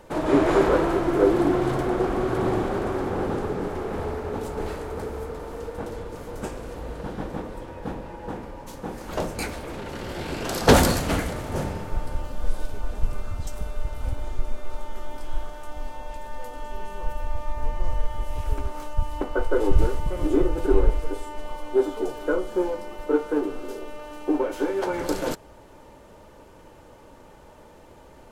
Moscow subway ride - Orange line - Novye Cheremushki to Leninskiy Prospekt XY mics
Moscow subway ride - Orange line - Novye Cheremushki to Leninskiy Prospekt
train interior, with stops, announcements, people talking
Roland R-26 XY mics
wagon, station, Russia, Moscow, ride, subway, Russian, doors, people, underground, train, metro, orange-line, announcement, field-recording